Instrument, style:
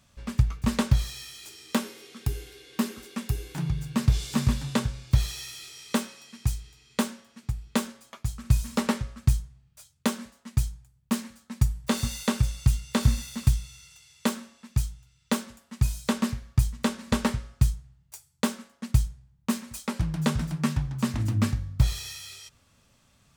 drum kit, funk